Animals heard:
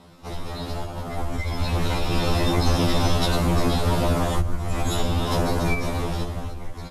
Common Grackle, Red-winged Blackbird